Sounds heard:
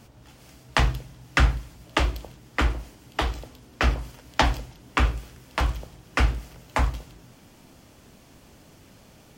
footsteps